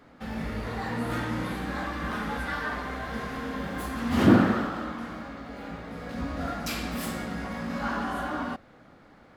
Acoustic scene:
crowded indoor